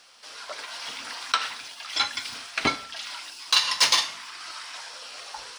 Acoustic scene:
kitchen